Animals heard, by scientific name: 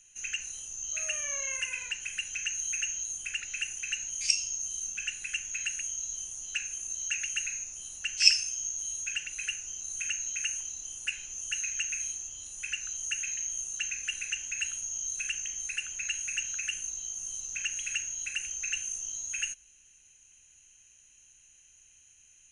Dendropsophus minutus, Leptodactylus podicipinus, Physalaemus albonotatus